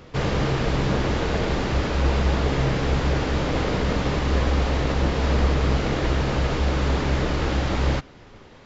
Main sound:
fan